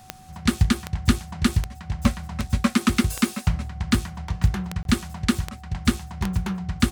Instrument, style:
drum kit, rock